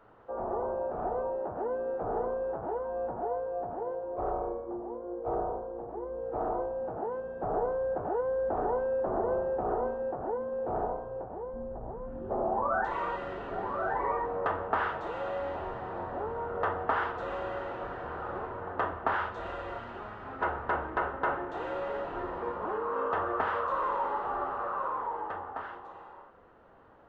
Party Tonight
A Club Scene going wrong.
action, mysterious, mystery, pulsating, strings, Suspenseful, swelling, Thriller